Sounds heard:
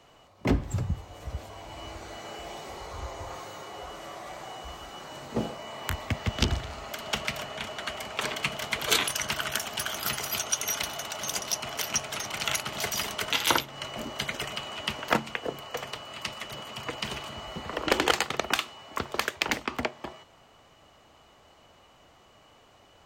door open close, keyboard typing, keychain, vacuum cleaner